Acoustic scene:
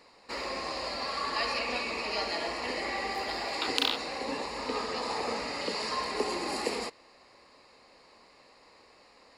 subway station